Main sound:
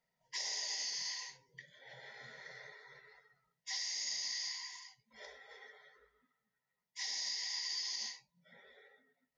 sigh